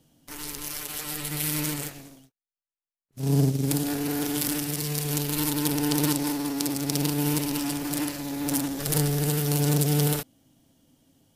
Insect - Bee - Stereo
She bumbled into my living room, I recorded her and then let her fly away :)
insects, buzzing, buzz, bees, insect, fly, bee